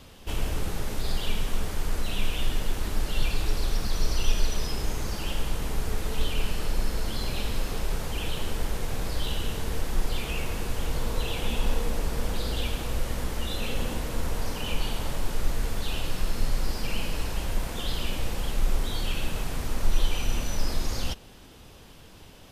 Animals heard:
Black-throated Green Warbler, Ovenbird, Pine Warbler, Red-eyed Vireo